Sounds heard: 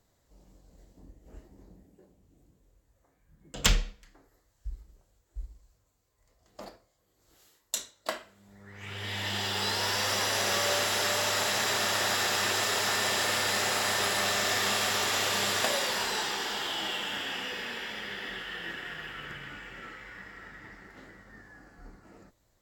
door open close, footsteps, vacuum cleaner